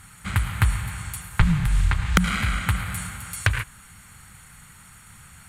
reverb house beat 116bpm with
reverb short house beat 116bpm